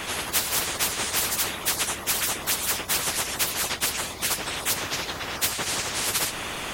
Ulsanbear eating seafoodfish1
eat, seafood, fish, eating, food